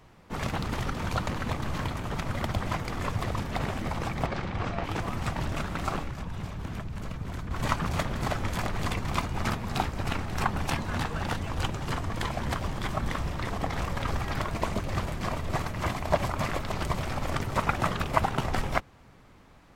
horses to the gate in mud
This is the sound of horses walking by at Arapahoe Park in Colorado. It just finished raining so the track is now listed as sloppy and you can hear how muddy it is. The crowd sounds are relatively quiet.
track, race, crowd, horse-racing